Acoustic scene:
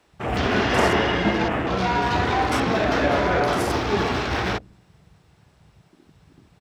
restaurant